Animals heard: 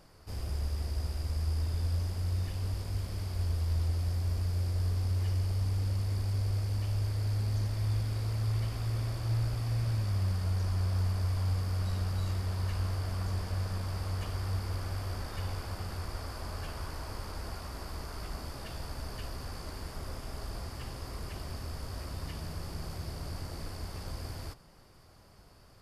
Common Grackle